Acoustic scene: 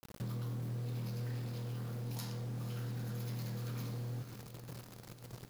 restroom